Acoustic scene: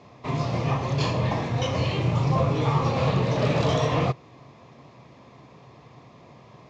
restaurant